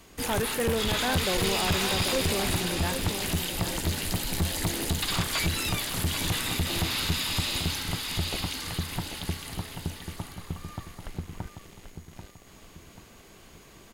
Caçadors de sons - Mira mira Miró
Soundtrack by students from Joan Fuster school for the workshop “Caçadors de sons” at the Joan Miró Foundation in Barcelona.
Composició del alumnes de 1er de l'ESO del Institut Joan Fuster, per el taller ‘Caçadors de sons’ a la Fundació Joan Miró de Barcelona.
Fundacio-Joan-Miro, Cacadors-de-sons, Barcelona, Tallers